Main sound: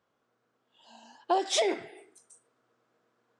sneeze